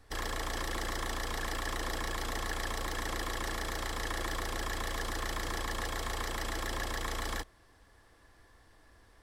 engine One level 1
Diesel engine revving
racing, engine, revving